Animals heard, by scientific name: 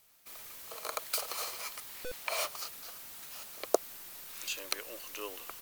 Tessellana tessellata